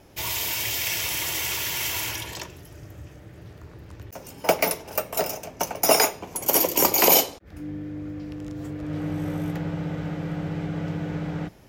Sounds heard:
cutlery dishes, microwave, running water